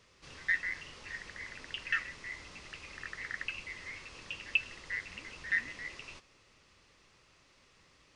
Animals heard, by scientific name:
Boana bischoffi, Leptodactylus latrans, Sphaenorhynchus surdus